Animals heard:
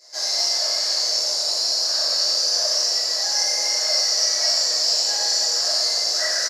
Black-faced Antthrush, Hauxwell's Thrush, Mealy Parrot, Screaming Piha, unidentified bird